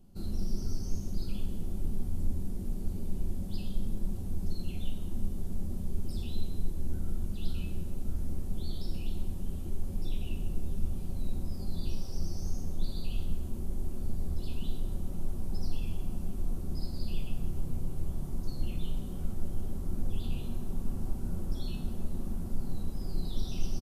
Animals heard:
American Crow, Black-throated Blue Warbler, Red-eyed Vireo